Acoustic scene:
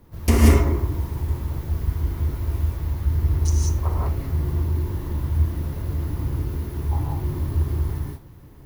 elevator